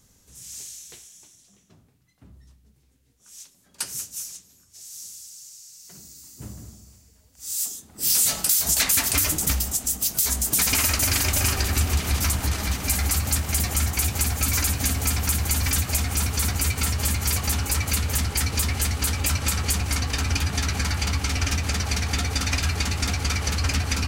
Tractor Wallis Cub 1915
Sounds from the engine of a Wallis Cub,
recorded on February, 19th 2015,
at Traktormuseum in Uhldingen at Lake Constance / Germany
Wallis Cub facts:
Year: 1915
Engine: 4 Cylinder, 12919ccm, 44 Horsepower
Weight: 3797kg
(one of only 6 existing machines worldwide)
field-recording, wallis, agriculture, tractor, walliscub, museum, engine, traktormuseum